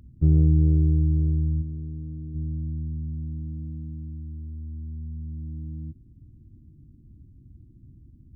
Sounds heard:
bass guitar, guitar, plucked string instrument, musical instrument, music